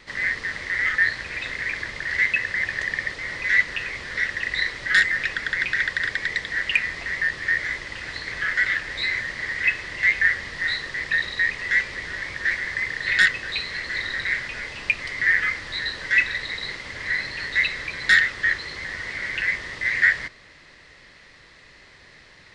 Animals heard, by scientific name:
Boana bischoffi, Sphaenorhynchus surdus